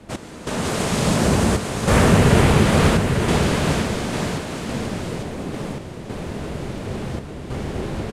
Galizano beach, mic in the beach, close to the waves.
waves, water, close, sea, beach